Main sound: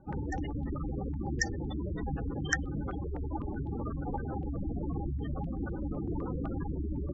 valve